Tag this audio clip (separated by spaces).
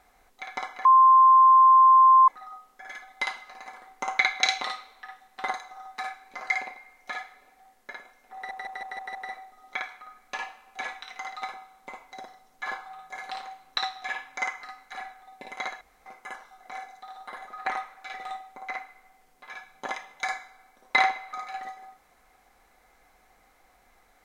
block blocks clink clonk wooden